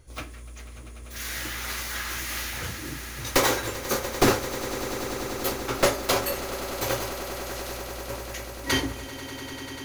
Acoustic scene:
kitchen